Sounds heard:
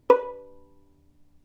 bowed string instrument, musical instrument, music